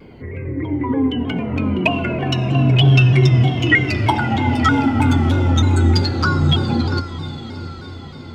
various reaktor tone generators, FM generators, filters, until it all folds to this... whatever it is.
synth, blieb, artificial, digital, space, athmosphere, reaktor